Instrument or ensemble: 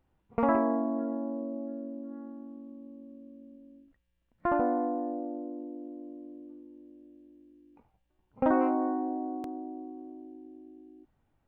electric guitar